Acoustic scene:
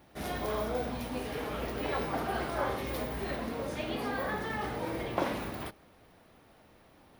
cafe